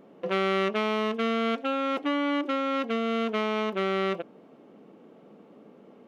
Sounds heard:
wind instrument and woodwind instrument, musical instrument, music